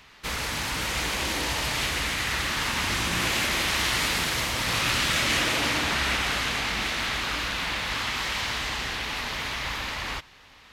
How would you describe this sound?
Traffic passing cars truck bus city med fast street red light wet snow winter